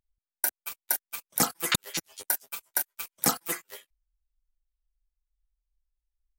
water drops
A loop made from a recorded waterdrops
loop, percs, rythm